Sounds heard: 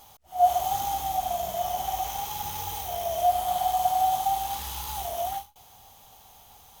wind